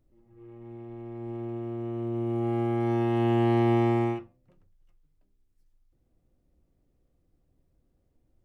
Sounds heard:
bowed string instrument, musical instrument, music